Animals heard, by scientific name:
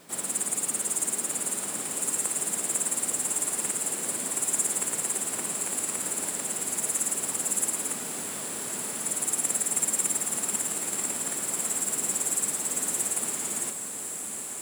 Tettigonia cantans